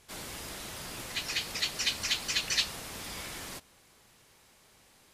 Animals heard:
Brown Babbler